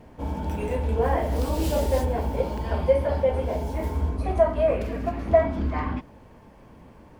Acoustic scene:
subway